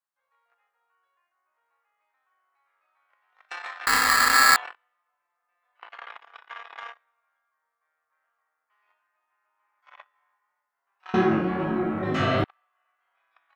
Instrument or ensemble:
solo piano